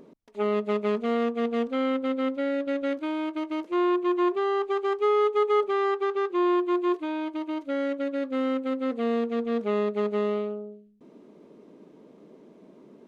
Sax Alto - G# Major
Part of the Good-sounds dataset of monophonic instrumental sounds.
instrument::sax_alto
note::G#
good-sounds-id::6636
mode::major
sax, neumann-U87, GsharpMajor, good-sounds, scale, alto